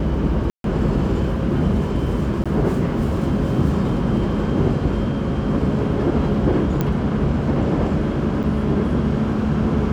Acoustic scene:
subway